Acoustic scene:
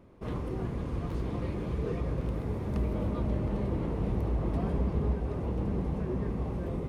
subway